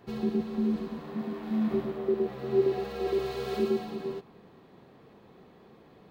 dark atmosphere
ambient, dark-atmosphere, dub-step, fx, techno